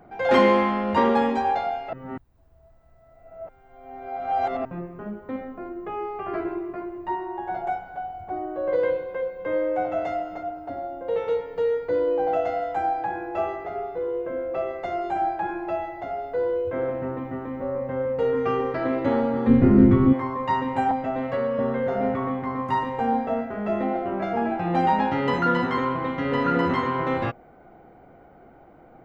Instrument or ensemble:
solo piano